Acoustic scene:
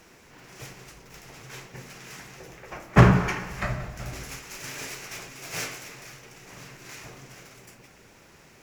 restroom